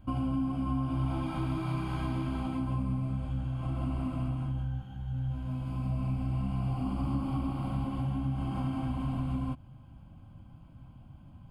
cw monk3
I made this from 10-12 different voices, stretch and reverb it. Just listen.
throat, tibet, vocal, sing, monk, synthesized, drone